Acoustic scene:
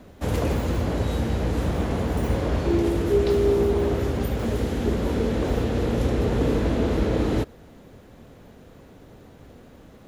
subway station